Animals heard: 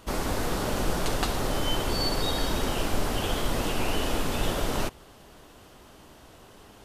Hermit Thrush, Scarlet Tanager